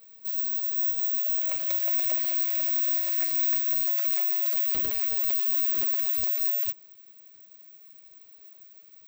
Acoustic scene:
kitchen